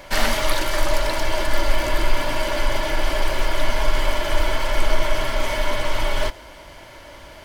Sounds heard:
toilet flush, domestic sounds and home sounds